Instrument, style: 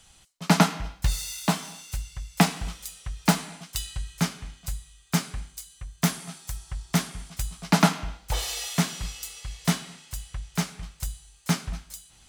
drum kit, pop